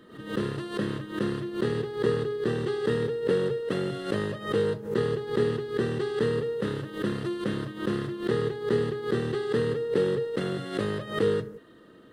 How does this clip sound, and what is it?
A music loop in the settings of a keyboard.
music, loop, electronic